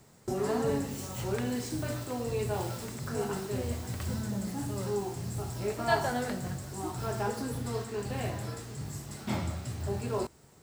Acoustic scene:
cafe